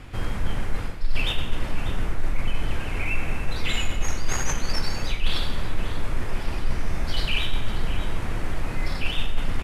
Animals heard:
American Robin, Black-capped Chickadee, Black-throated Blue Warbler, Brown Creeper, Red-eyed Vireo